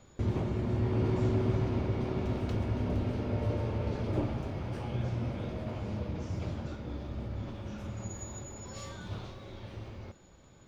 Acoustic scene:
bus